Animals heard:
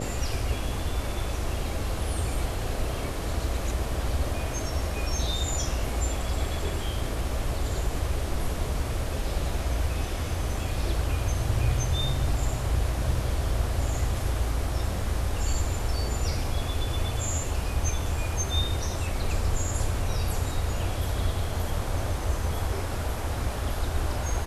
Song Sparrow, unidentified bird